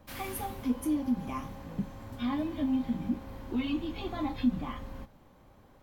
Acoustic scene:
bus